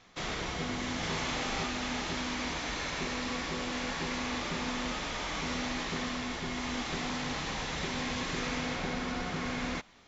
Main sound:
slide rail